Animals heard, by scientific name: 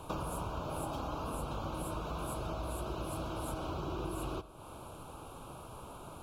Cicadatra atra